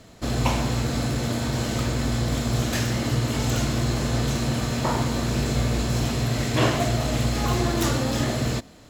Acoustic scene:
cafe